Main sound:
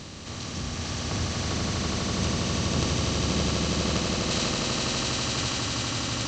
footsteps